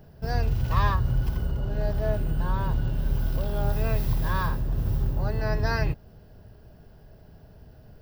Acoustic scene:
car